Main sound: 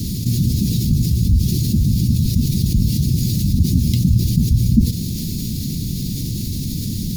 sigh